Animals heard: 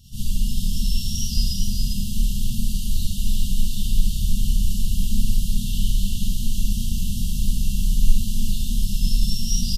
Black-throated Green Warbler, Red-eyed Vireo